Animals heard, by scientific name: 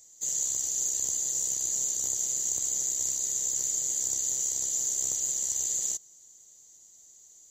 Arunta perulata